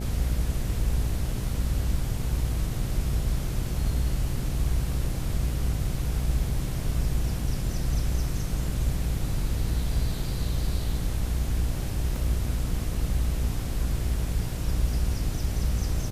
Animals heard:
Black-throated Green Warbler, Blackburnian Warbler, Ovenbird